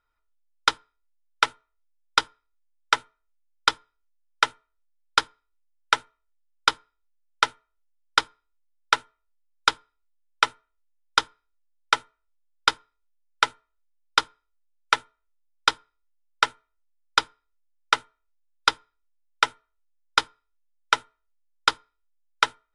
Wooden Wittner metronome at 80 BPM, approx 1 minute duration.